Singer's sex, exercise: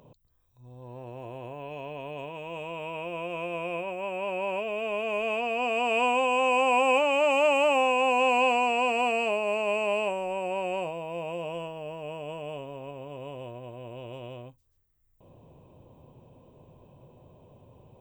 male, scales